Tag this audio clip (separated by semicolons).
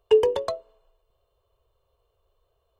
tone; Beep; sounds; ring; App; development; Click; Button